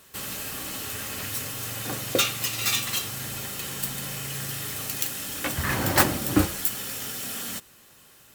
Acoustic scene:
kitchen